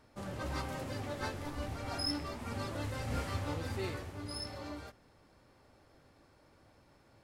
Sao Paulo Liberdade Forro 2014 10 12
Accordion player on a sidewalk of the Japanese quarter Liberdade, Sao Paulo, Brazil. He plays and sings a popular tune of the interior region of north-eastern Brazil, the so-called sertão, using a sound system with a strong echo effect. In the background one can hear the traffic sound of a big city, pedestrians walking by and talking.
xaxado, traffic, streetmusic, brasil, Sao-Paulo, forro, arrasta-pe, sanfona, nordeste, brazil, liberdade, city, people, town, street, accordion, field-recording, baiao, sidewalk, xote